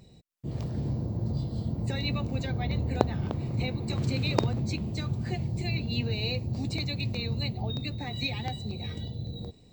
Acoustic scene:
car